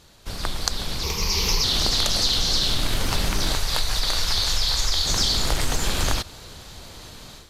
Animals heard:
Blackburnian Warbler, Ovenbird, Red-eyed Vireo